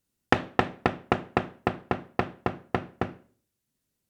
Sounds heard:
knock, wood, door, domestic sounds and home sounds